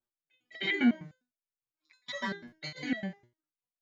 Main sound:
throat clearing